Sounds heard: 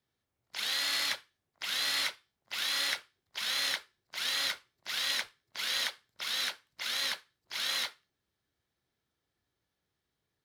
tools